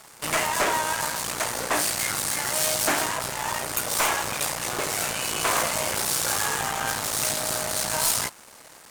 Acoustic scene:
restaurant